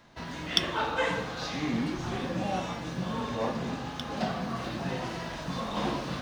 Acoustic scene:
cafe